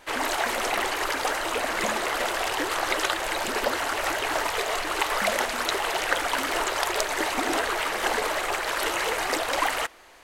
winter river night
recorded in stereo on a Zoom 5, December 2021, at night after the nearby highway was quiet, the Tsolum River, north of Courtenay BC 06:22
flow, flowing, river, water